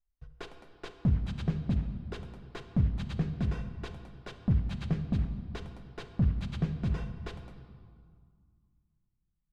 Alger full drums track